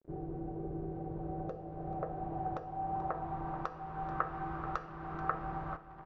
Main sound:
valve